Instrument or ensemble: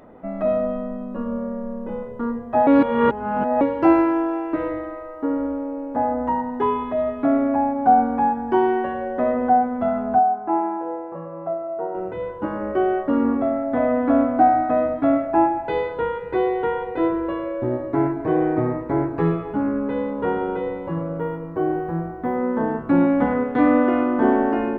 solo piano